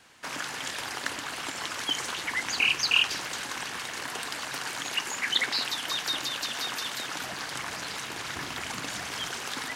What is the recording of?
20070504.Sierra.stream.04
A stream in Sierra Morena (S Spain), bird calls in background
field-recording, nature, water